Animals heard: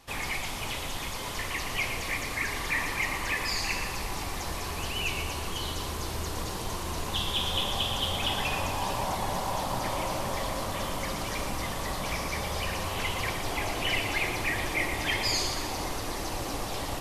Gray-throated Barbet, Yellow-whiskered Greenbul